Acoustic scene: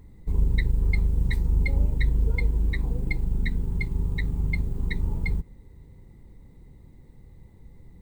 car